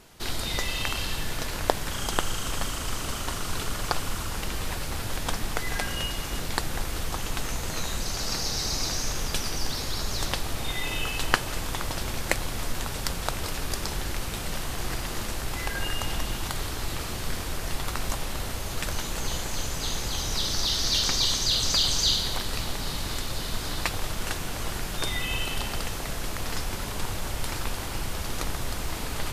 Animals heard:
Black-and-white Warbler, Black-throated Blue Warbler, Chestnut-sided Warbler, Ovenbird, Red Squirrel, Wood Thrush